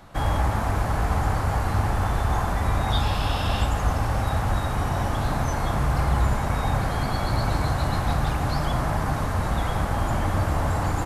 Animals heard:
Black-capped Chickadee, Gray Catbird, Red-winged Blackbird, Song Sparrow, White-breasted Nuthatch